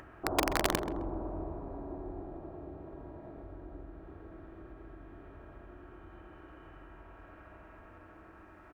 Spooky Surge 2
This is another kind of spooky scary surge that was made with FL.
Spooky, Dark, Train-Station, Electrified, Scary, Surge, 2x-Long